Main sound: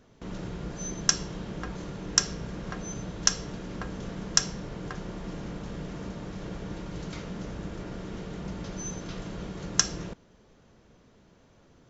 valve